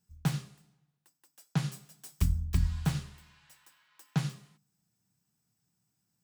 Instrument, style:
drum kit, hiphop